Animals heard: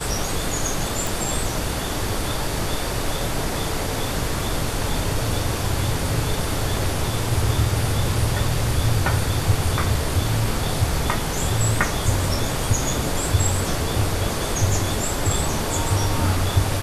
Chestnut-capped Brushfinch